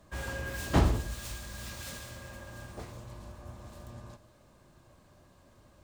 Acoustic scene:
subway